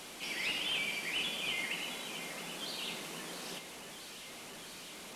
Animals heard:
Red-eyed Vireo, Rose-breasted Grosbeak